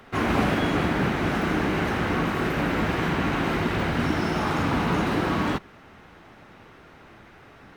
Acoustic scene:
subway station